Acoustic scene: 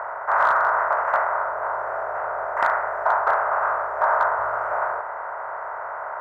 elevator